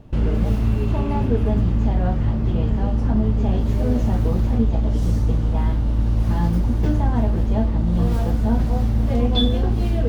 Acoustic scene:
bus